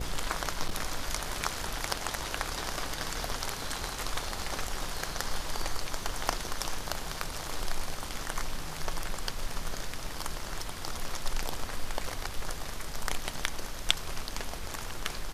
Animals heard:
Winter Wren